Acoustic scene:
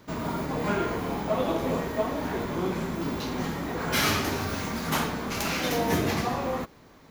crowded indoor